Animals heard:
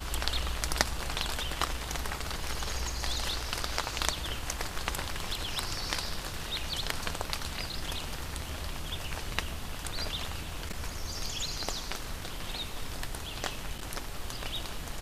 Chestnut-sided Warbler, Red-eyed Vireo